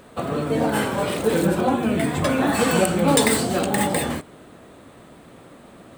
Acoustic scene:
restaurant